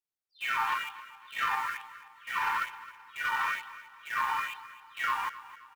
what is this
Lübeck domglocken
the bells of the lubeck cathedral in germany . the sound is a video edited to convert it in audio . recorded with a BlackBerry phone
Dom, field-recording, germany, glocken, lubeck